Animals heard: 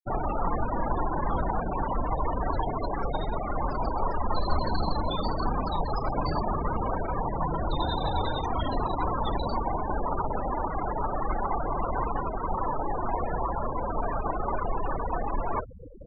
Winter Wren